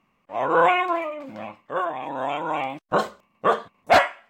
Husky dog barking and "talking"
set of my 1yo husky growling, barking sounds. Use wherever u want
Wolf, husky, dog, malamute, growl, bark, set